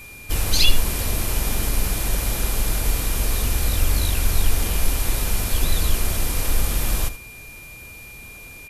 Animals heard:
Eurasian Skylark, Hawaii Amakihi